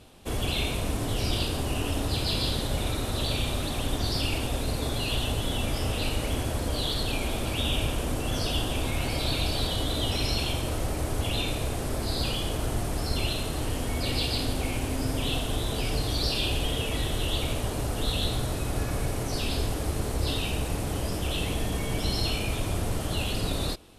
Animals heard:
Hairy Woodpecker, Red-eyed Vireo, Veery